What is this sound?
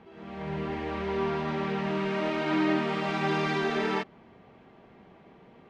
classical strings
i did this on keyboard hope you like it have a nice day :)
movie, film, love-film, org, orchestra, strings, cinematic, slow, orchestral